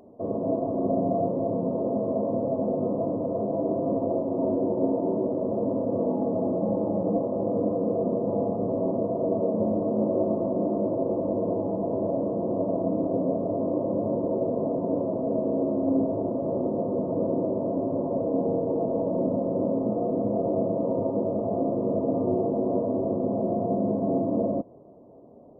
Space Sweep 01
This sample is part of the “Space Sweeps” sample pack. It is a 2:30 minutes long space sweeping sound with frequency going from high till lower. Created with the Windchimes Reaktor ensemble from the user library on the Native Instruments website. Afterwards pitch transposition & bending were applied, as well as convolution with airport sounds.